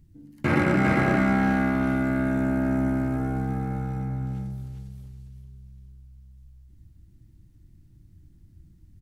overall quality of single note - cello - C2
Part of the Good-sounds dataset of monophonic instrumental sounds.
instrument::cello
note::Csharp
octave::2
midi note::25
good-sounds-id::2748
Intentionally played as an example of bad-attack-pressure